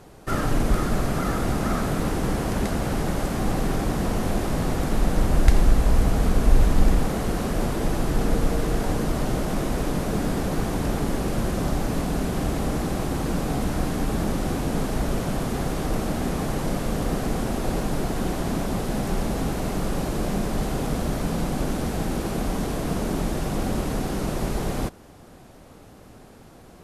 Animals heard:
American Crow